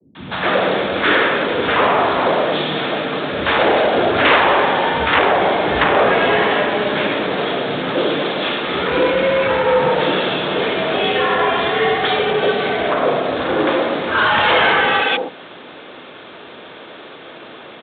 Brusio femminile mono
excellent environment for women's post-production buzz